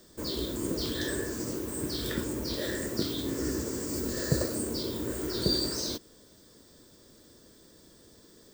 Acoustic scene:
park